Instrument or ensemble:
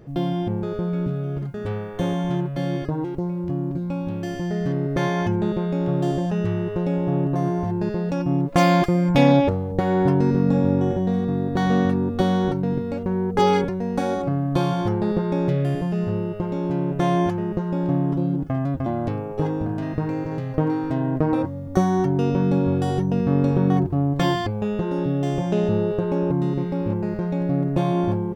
acoustic guitar